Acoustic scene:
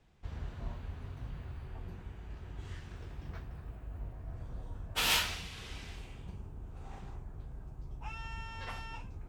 bus